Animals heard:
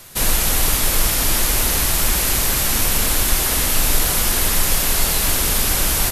Hawaii Amakihi